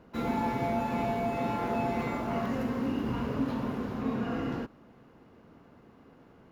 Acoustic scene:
subway station